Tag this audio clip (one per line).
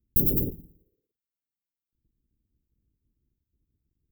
mettalic
zap